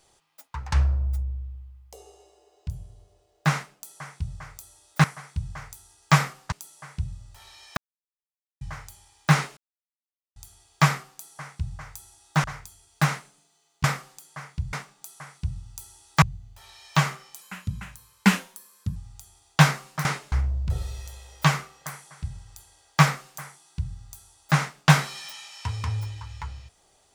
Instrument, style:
drum kit, country